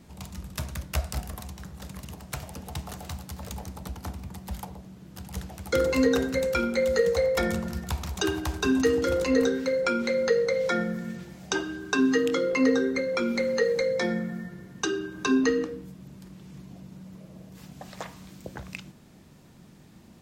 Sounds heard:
keyboard typing, phone ringing